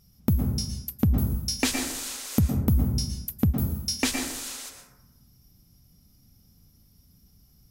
drum-along 100
quirky idm Drum loop created by me, Number at end indicates tempo